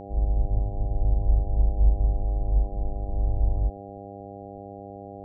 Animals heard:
Hawaii Amakihi